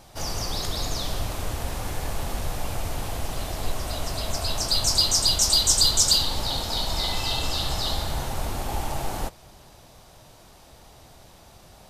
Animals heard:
Chestnut-sided Warbler, Ovenbird, Wood Thrush